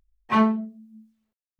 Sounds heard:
bowed string instrument, musical instrument, music